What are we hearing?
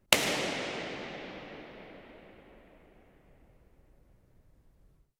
Impulse Response Church
Impulse response recorded from a bursting balloon in the St. Carolus Church in Vienna/Austria (Karlskirche). Measured reverberation time (RT60) is 5.0 seconds average. Recorded with a measurement microphone K4 by Arnold Esper on the ground level of the church, 8 meters distance from the source. For measurement and analysis purpose, can be used as convoltion reverb also.